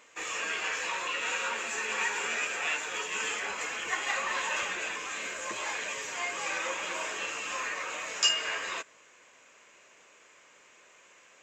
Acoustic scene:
crowded indoor